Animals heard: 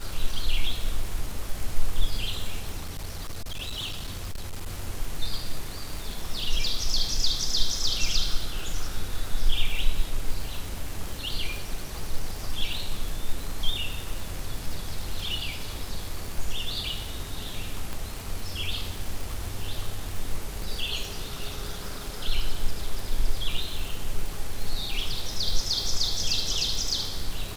Black-capped Chickadee, Eastern Wood pewee, Ovenbird, Red-eyed Vireo, Yellow-rumped Warbler